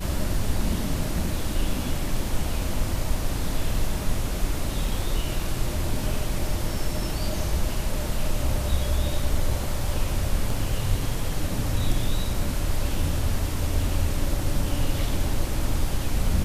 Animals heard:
Black-throated Green Warbler, Eastern Wood pewee, Red-eyed Vireo